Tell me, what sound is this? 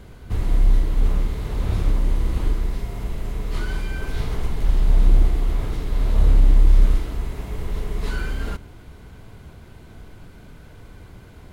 This was recorded in my kitchen next to a railway, late at night when there was maintenance going on on the line. A heavy unit called a tamper went past, tamping down the ballast (stones) that go under the tracks. Lots of sub-bass as the whole building gets vibrated and at -04:29 a balanced teapot lid puts itself onto the teapot.